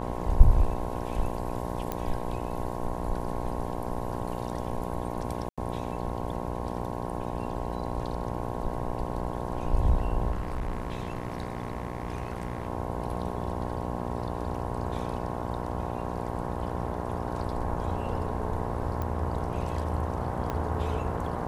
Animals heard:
Common Grackle